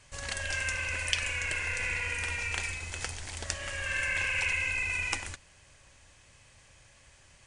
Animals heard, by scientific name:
Physalaemus albonotatus